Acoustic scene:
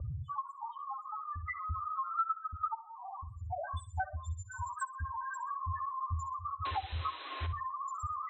restroom